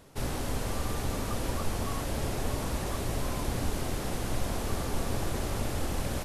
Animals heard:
Canada Goose